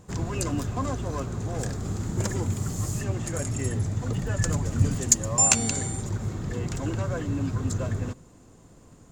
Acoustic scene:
car